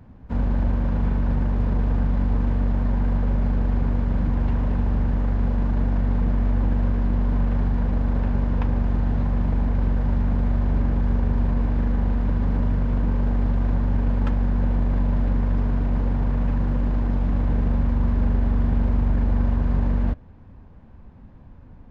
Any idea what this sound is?
Parking car with running engine
down pitched Microwave Sound